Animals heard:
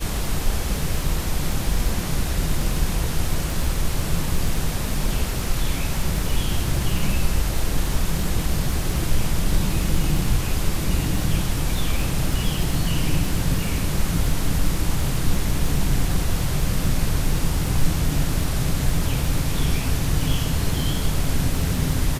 Black-throated Green Warbler, Scarlet Tanager